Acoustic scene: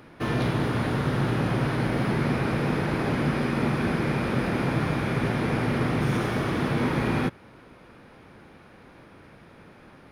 subway station